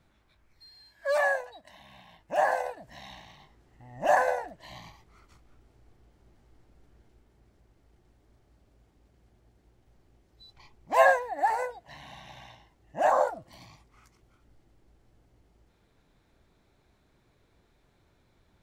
Old beagle mutt barking and whining
beagle, dog, bark